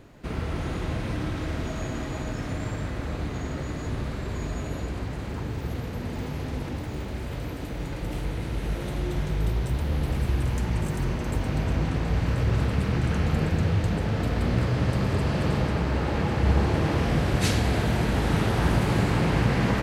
Ambiente departamento calle/Ambient department street-Ambient/Ambiente
Ambient recording in a departament in San Luis Potosí Capital with a smartphone
ambience, ambient, ambiente, autos, calle, cars, city, ciudad, departamento, department, street, urban